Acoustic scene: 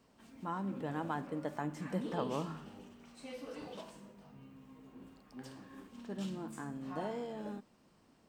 crowded indoor